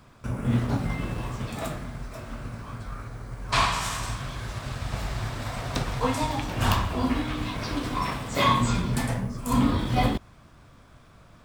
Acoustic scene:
elevator